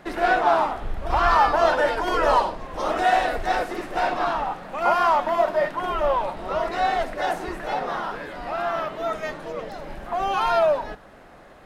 Manifestació PAH: 'vamos de culo'
So enregistrat a la manifestació pel dret a l'habitatge a València, convocada per la Plataforma d'Afectades per les Hipotèques.